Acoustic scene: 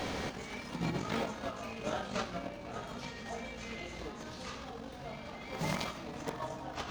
cafe